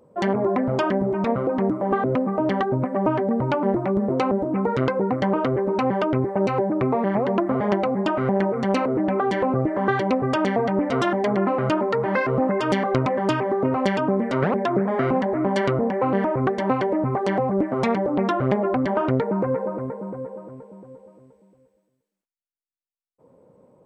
Semi-generative analog synth sequence (with delay) in random keys.
One of a set (a - h)
Matriarch self-patched & sequenced by Noodlebox
minimal post-processing in Live
132bpm, arp, electronic, loop, melody, modular, psychedelic, sequence, stereo, synth, synthesizer, techno, trance